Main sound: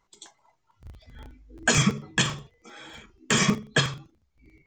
cough